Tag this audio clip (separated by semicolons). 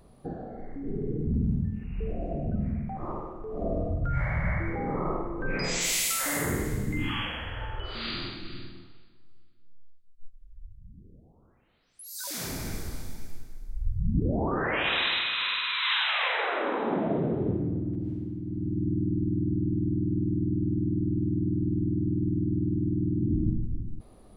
sci; alien